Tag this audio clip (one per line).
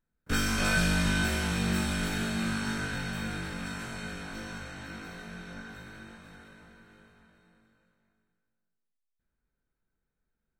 Atmosphere
Ambience
Cinematic
Scary
Amb
Wind
Fantasy
Sound-Design
Horror
Ambient
Strange
Drone
Sound
Movie
Ambiance
Environment
Creepy
Sci-Fi
Eerie
Trains
Spooky